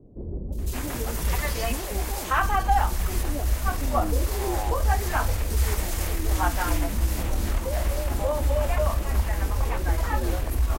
0186 Yeongdeungpo Market
Market. People talking in Korean, walking and doing things.
20120215
field-recording, voice, seoul, steps, korean, korea, water